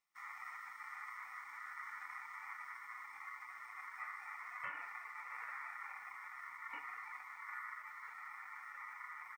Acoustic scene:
elevator